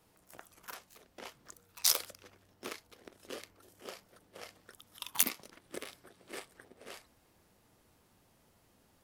eating chips
sound, class, intermediate